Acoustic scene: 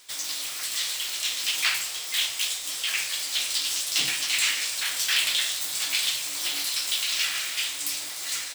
restroom